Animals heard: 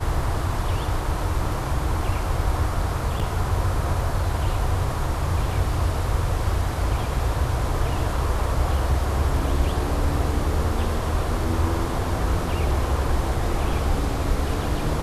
Red-eyed Vireo